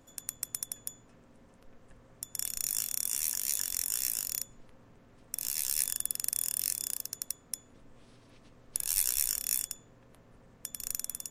Whirr of a fishing reel
reel, rod, fishing, roll, click, stereo, whirr